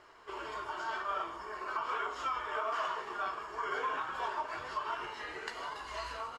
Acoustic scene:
crowded indoor